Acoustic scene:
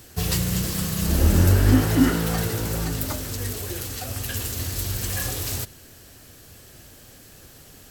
restaurant